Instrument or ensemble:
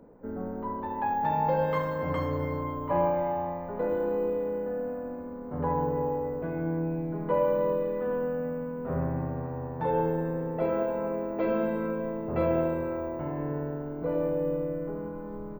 solo piano